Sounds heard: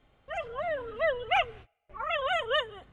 dog, domestic animals and pets, animal